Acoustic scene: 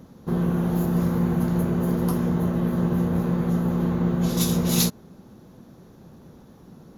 kitchen